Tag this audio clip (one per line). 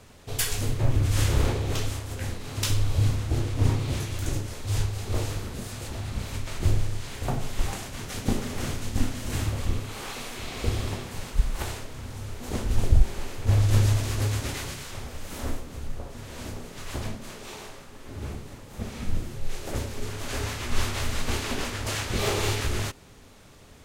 bath
water
splash
shower
wet
drip